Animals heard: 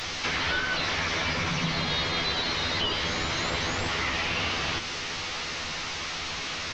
Red-cheeked Cordonbleu